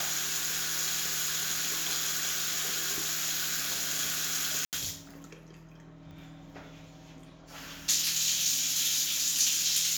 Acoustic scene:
restroom